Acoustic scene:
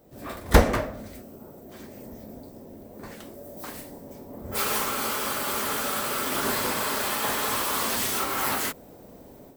kitchen